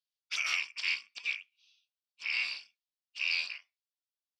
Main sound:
throat clearing